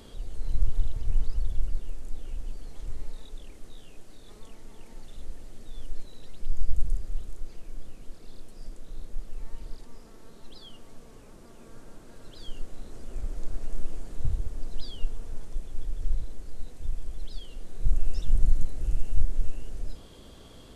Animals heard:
Eurasian Skylark, Hawaii Amakihi